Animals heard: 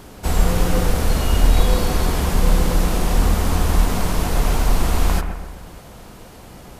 Hermit Thrush